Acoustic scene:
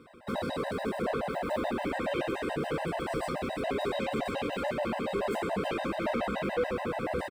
subway station